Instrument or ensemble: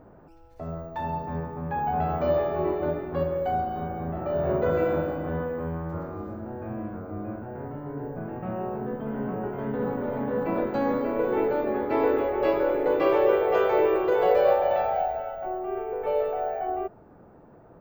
solo piano